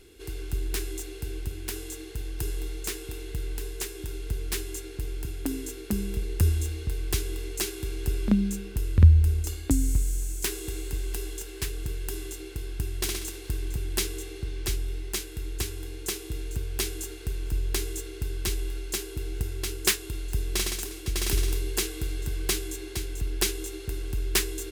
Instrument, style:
drum kit, latin